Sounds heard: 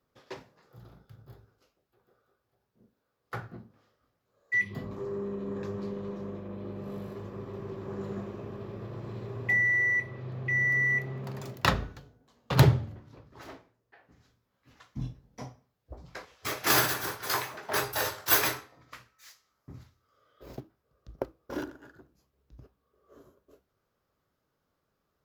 cutlery dishes, footsteps, microwave